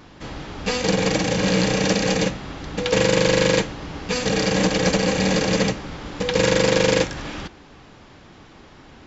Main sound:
slide rail